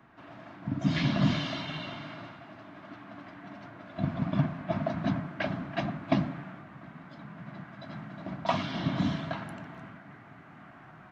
A marching band playing recorded about a block away. Recorded on a MacBook.
Band, MacBook, Marching